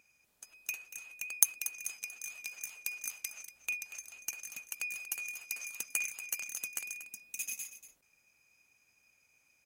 Tea with spoon
coffee, cup, milk, mix, mug, spoon, stir, stirring, sugar, tea